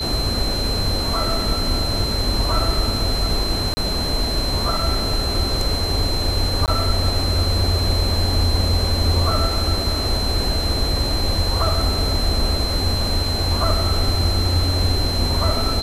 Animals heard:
Canada Goose